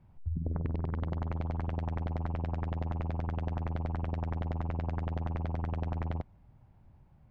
Modulation engine starts and runs.